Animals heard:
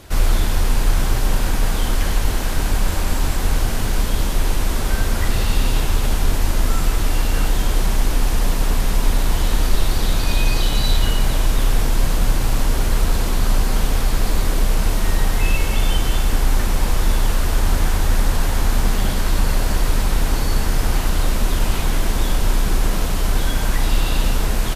Blue-headed Vireo, Hermit Thrush, Ovenbird, Red-winged Blackbird